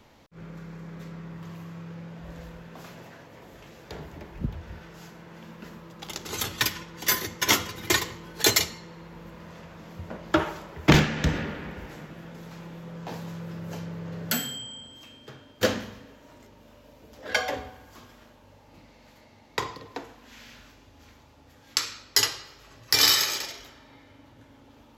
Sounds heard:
cutlery dishes, footsteps, microwave